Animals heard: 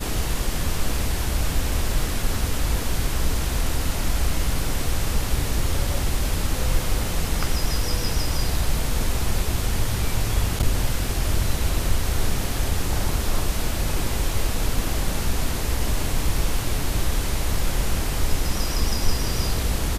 Yellow-rumped Warbler